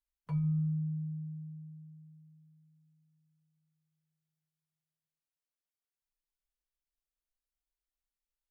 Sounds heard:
keyboard (musical), musical instrument, music